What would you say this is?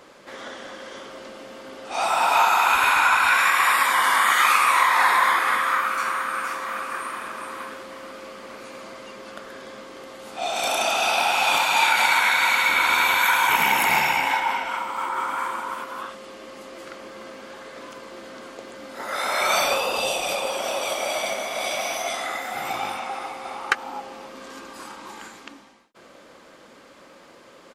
Ghost Breathing
It was made by me breathing into the microphone to make it sound that way. (Includes some background noise.) Taken with a Sony IC digital voice recoder.
Halloween, breath, breathing, creepy, ghost, haunting, scary, spooky